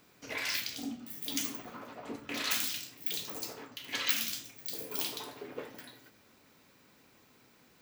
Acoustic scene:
restroom